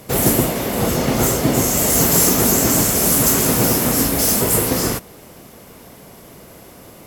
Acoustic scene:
subway station